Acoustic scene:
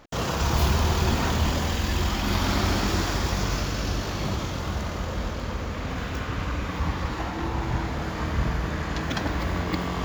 street